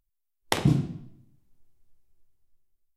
Switching Off PA
Medium theatre in Prague. Switching Off the P.A. system. Recorded with two mics.
off, switching, system